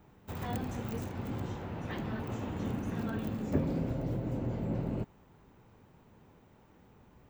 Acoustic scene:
bus